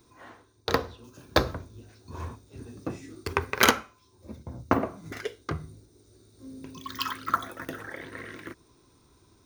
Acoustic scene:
kitchen